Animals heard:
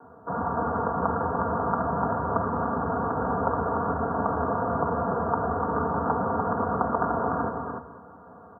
Blackburnian Warbler